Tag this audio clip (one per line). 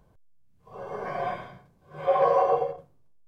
boiler-plate
friction
metal
metallic
rub
scrape
scratch
steel-plate
stereo
xy